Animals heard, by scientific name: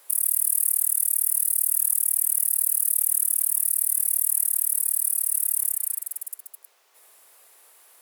Bradyporus dasypus